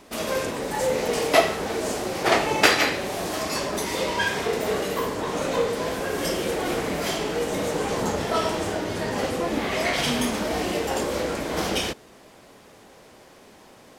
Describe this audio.
Done by layering recordings from 4 different places (canteen, cafe, 2 fast-food bars), EQ-ing and sending them into RVerb in Pro Tools. Contains few distinguishable words in Polish. Hope you like it.
Recorded with Zoom H4n (internal mic).